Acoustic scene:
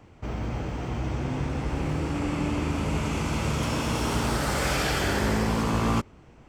street